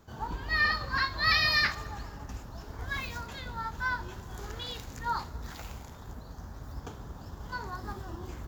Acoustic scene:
park